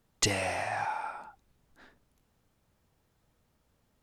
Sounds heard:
whispering, human voice